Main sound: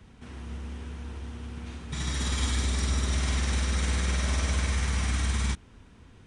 jackhammer